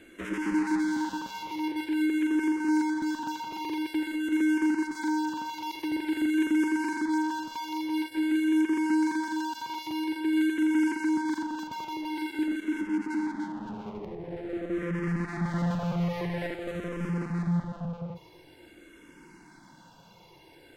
This technological drone sound was made from what was originally a chaotic recorder sound file.